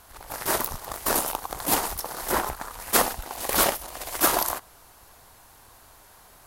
Gravel walk
A recording of me walking on pretty big, and rough gravel.
gravel, Stone, Nature, Walkcycle, Rock